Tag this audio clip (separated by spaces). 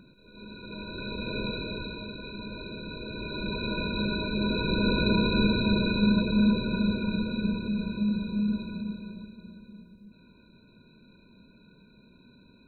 ambient breath dark